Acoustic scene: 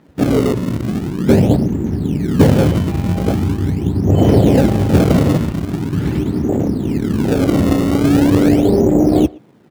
bus